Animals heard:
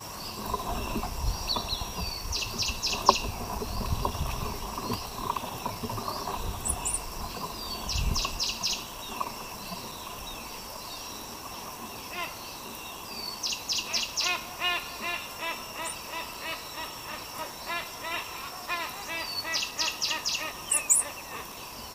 Cinnamon Bracken-Warbler, Silvery-cheeked Hornbill, White-eyed Slaty-Flycatcher